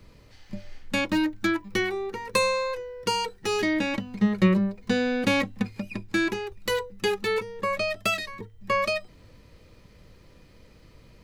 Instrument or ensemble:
acoustic guitar